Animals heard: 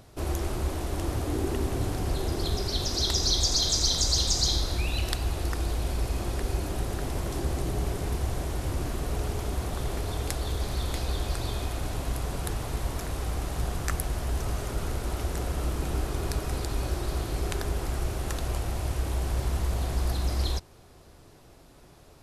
Ovenbird